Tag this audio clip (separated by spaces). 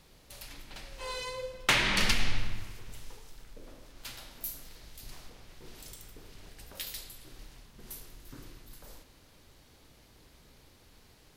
field-recording door opening